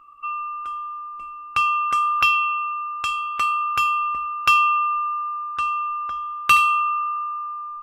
bronze glocke
Stroked a bronze bell with a bronze club.
bell, bronze